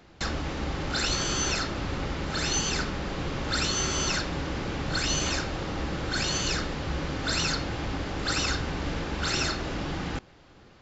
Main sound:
slide rail